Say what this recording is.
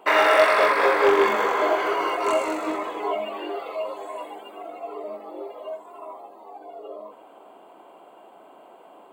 always falling
Always descending electronic glissando texture produced with Reaktor 5, Logic 8 and Spectron
electronic, fx, glissando, science-fiction, sound-art, texture, unreal